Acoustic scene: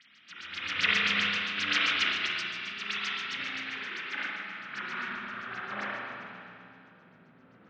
cafe